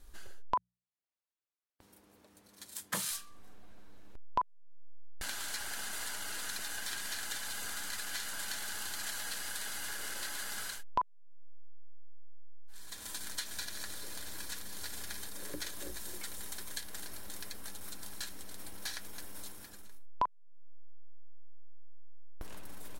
Hot oil in pan
catering, stereo, pack, tap, field-recording, water, running